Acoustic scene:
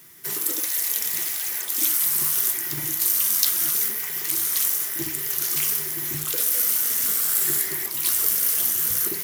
restroom